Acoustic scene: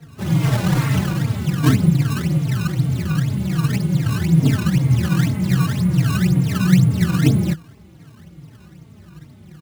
car